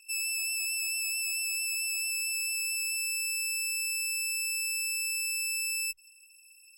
Simple lead sound with clarity and some vibrato in the end. Sampled from a ATC-X in E5 key.
clear, lead